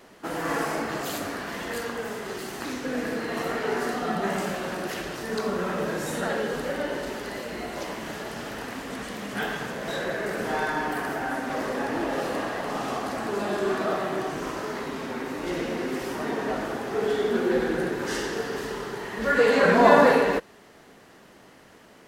Recorded at a modern art exhibition with a Canon D550.